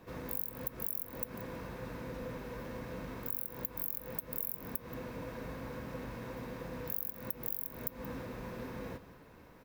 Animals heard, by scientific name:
Barbitistes ocskayi